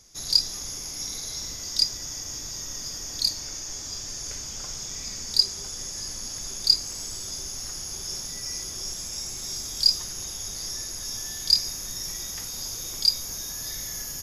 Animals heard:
Amazonian Motmot, Gilded Barbet, Hauxwell's Thrush, Long-billed Woodcreeper, Rufous-fronted Antthrush, unidentified bird